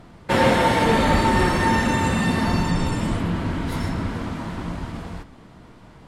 Arrival of an tram to the station